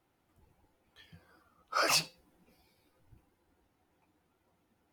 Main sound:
sneeze